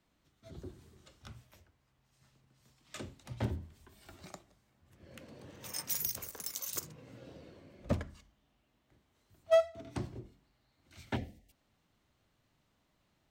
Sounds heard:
keychain, wardrobe drawer open close